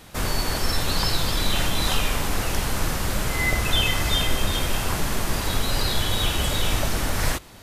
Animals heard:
Hermit Thrush, Veery